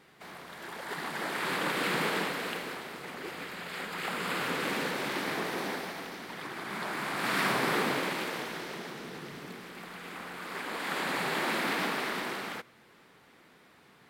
Ocean-waves-binaural-02
Ocean waves
OKM II binaural capsules
ZoomH5
Senheiser MKE600